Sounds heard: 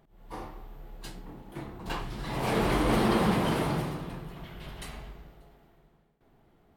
sliding door, door, domestic sounds and home sounds